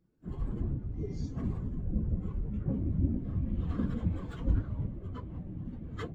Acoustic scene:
bus